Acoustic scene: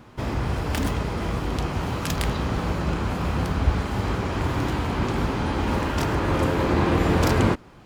residential area